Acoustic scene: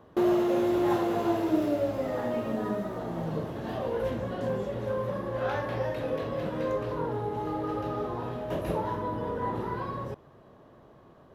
cafe